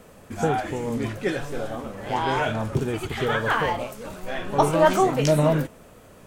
Ambience schoolcinema
Ambiance in the cinema at our school.
school, people, cinema